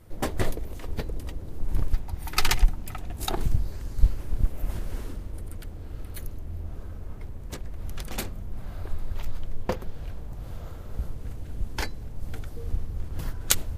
I'm arriving with my bike and fasten it to an appropriate piece of street furniture. I walk towards and climb the stairs that lead from the street to the door that gives access to the staircase I share with 7 others and find my keys, at first I take the wrong keys. I unlock the door to open it. I wipe my feet on the doormat. I open the mailbox and take out what's in it before closing it again. I climb the stairs to the third floor where I open the door to my apartment. I close it again and walk into my livingroom throwing the keys on the table. My shoes are wet and I wear corduroy jeans. Recorded with an Edirol-R09 in the inside pocket of my jacket.